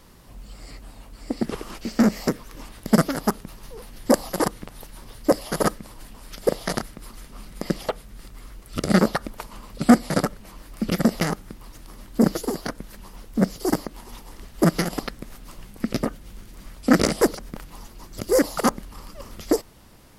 bunny left ear
Bunny has his left ear stroked and makes a purring sound.
snuffles, wheeze, gurgle, purr, rabbit